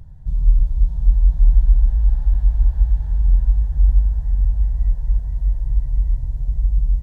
Rumble - (Drone 2)
An odd rumbling drone to add some eerie vibes to you're project. Enjoy
This sound or sounds was created through the help of VST's, time shifting, parametric EQ, cutting, sampling, layering and many other methods of sound manipulation.
Any amount donated is greatly appreciated and words can't show how much I appreciate you. Thank you for reading.
๐Ÿ…ต๐Ÿ† ๐Ÿ…ด๐Ÿ…ด๐Ÿ†‚๐Ÿ…พ๐Ÿ†„๐Ÿ…ฝ๐Ÿ…ณ.๐Ÿ…พ๐Ÿ† ๐Ÿ…ถ
thrill, Thriller, zombie, paranormal, scared, Suspense, Horror, zombies, Ghost, Scary, Drone